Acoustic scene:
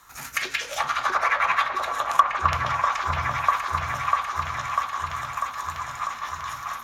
restroom